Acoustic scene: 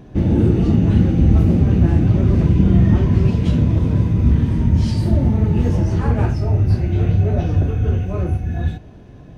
subway